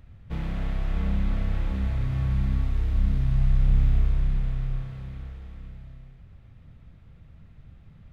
Dark Heavy Drone
Heavy distorted slowly changing drone. Key of C, 80bpm.